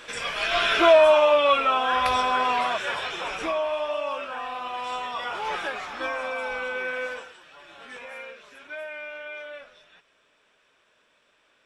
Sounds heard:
singing, human voice